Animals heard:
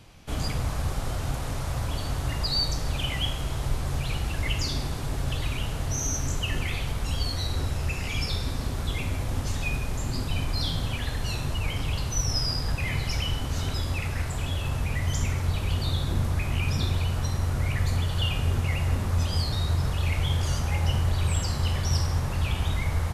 Gray Catbird, Red-eyed Vireo